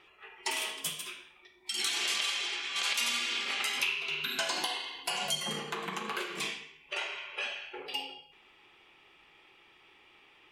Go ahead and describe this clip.
Sounds of balls on a kinetic structure created By Mr "Legros" and his son
Recorded with a Zoom H2N on XY directivity